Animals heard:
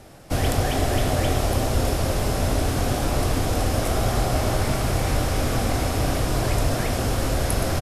Northern Cardinal